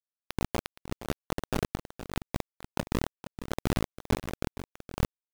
Deep, sonorous machine ambience
Modified from a recording of a bus engine. Deep, slightly staticky sound.